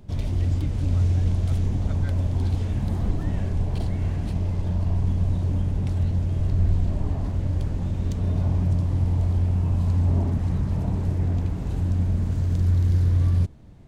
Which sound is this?
brisk wayside at harbor in Hamburg at the Elbe.
Wegesrand in Hamburg, Övelgönne an der Elbe